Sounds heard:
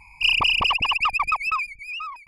animal